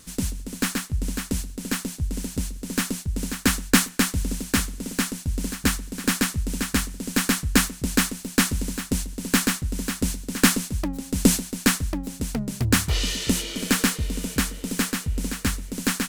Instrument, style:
drum kit, latin